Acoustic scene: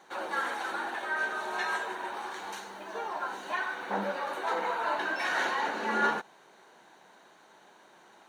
cafe